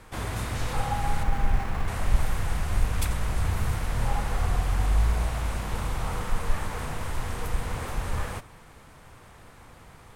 Suburb fall day near road
Sounds captured from a fall day in a suburb. Light traffic nearby. You can hear leaves falling from the trees and hitting the ground.
suburb, fall, light, traffic, day, ambiance